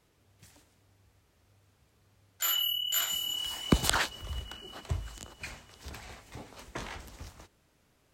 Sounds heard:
bell ringing, footsteps